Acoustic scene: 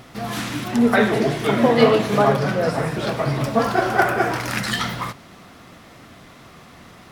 crowded indoor